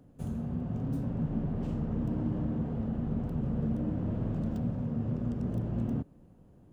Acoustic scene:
bus